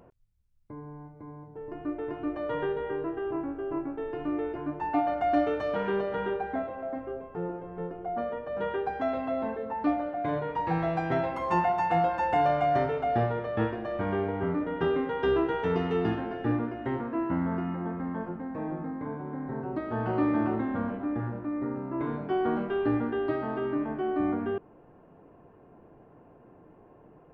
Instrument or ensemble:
solo piano